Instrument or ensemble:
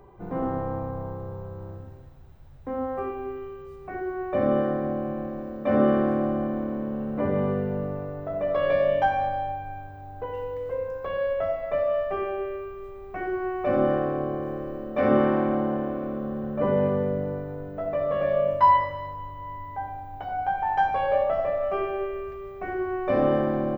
solo piano